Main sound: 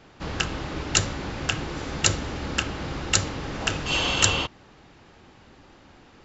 valve